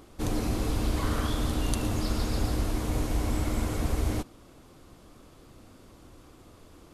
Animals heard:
Eastern Towhee, Red-bellied Woodpecker